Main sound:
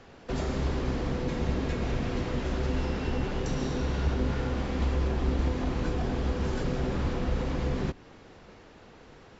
fan